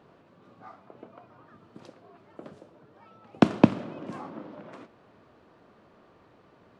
AMB S FIREWORKS 2014
I recorded 4th of July festivities in my east Los Angeles neighborhood with a pair of Beyerdynamic MC930s, connected to a Sound Devices 702T recorder. Unfortunately, like a jackass, I forgot to properly charge my battery, and the recorder quit after a mere 4 and a half minutes. It is what it is for this year; I will record more next year.
battle, bomb, boom, explosion, fire-crackers, firework, fire-works, fireworks, fourth-of-july, missile, rocket